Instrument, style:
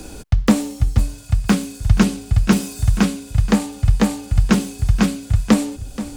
drum kit, rock